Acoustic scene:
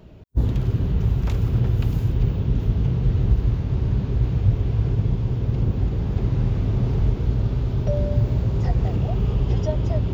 car